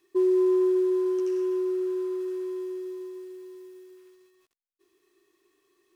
mono bell -8 F# 16sec
Semi tuned bell tones. All tones are derived from one bell.